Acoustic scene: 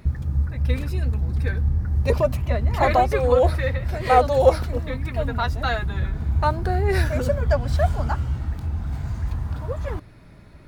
car